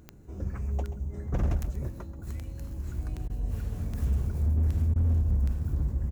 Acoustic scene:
car